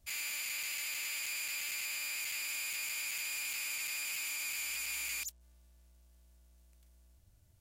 Bought an old Sony Walkman from an antique mall. It was advertised as "Radio Works, but Cassette Player Does not Play." This was true, and I was surprised at the noises it made when you tried to play tapes, though whether or not you have a tape or not it makes these types of noises when you switch it to the Metal/Chrome setting with Dolby B on. You can add a 60 hertz hum if you touch any of the metal parts, and can somewhat mess the sound by messing with the spindles as they move.
I may upload some more samples of this at one point, with cleaner recording of each of the sounds you can create.